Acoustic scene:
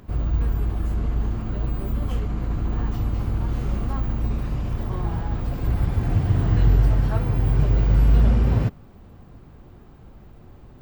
bus